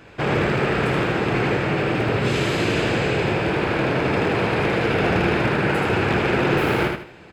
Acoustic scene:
street